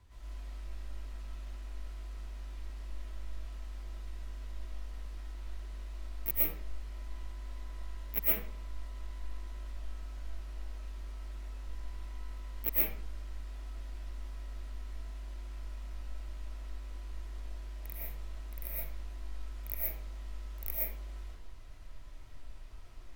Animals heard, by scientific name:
Phaneroptera nana